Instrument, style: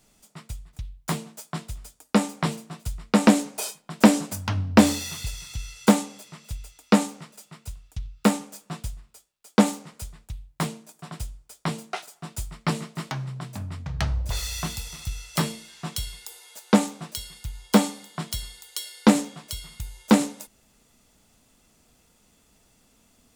drum kit, latin